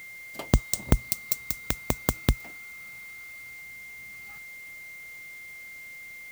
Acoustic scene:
kitchen